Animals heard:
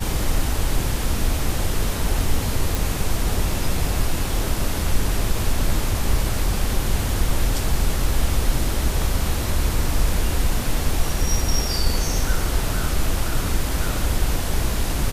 American Crow, Black-throated Green Warbler